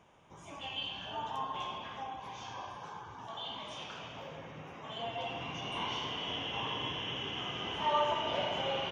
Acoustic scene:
subway station